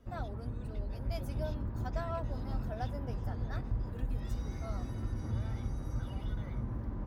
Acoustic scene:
car